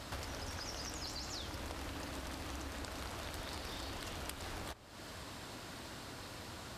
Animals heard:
Chestnut-sided Warbler, Mourning Warbler